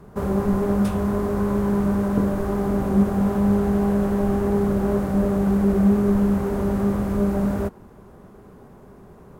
Ominus machine sound
Recorded from my hotel window in Handan China very late at night. This sound woke me up and I had to record it. I could see this spotlight in the distance but could not see the machine that was making it.
horror, large